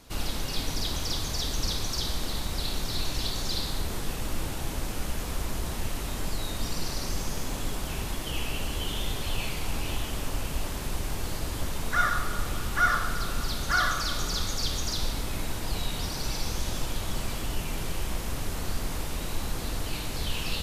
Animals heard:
American Crow, Black-throated Blue Warbler, Blackburnian Warbler, Eastern Wood pewee, Ovenbird, Scarlet Tanager, Veery